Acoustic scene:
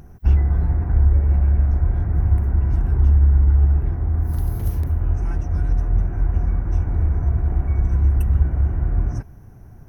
car